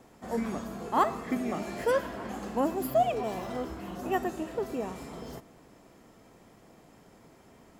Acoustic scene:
cafe